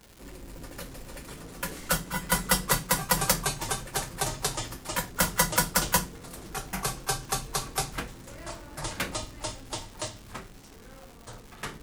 golpes cafetera 1
shop, bar, coffe, things